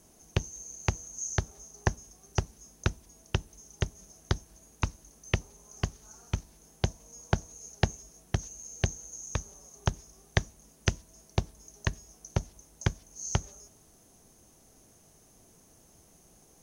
RFH Percussion 1
A collection of samples/loops intended for personal and commercial music production. For use
All compositions where written and performed by
Chris S. Bacon on Home Sick Recordings. Take things, shake things, make things.
piano, acapella, samples, Folk, acoustic-guitar, rock, percussion, drums, harmony, Indie-folk, loops, bass, beat, free, vocal-loops, synth, loop, original-music, guitar, whistle, drum-beat, melody, voice, looping, indie, sounds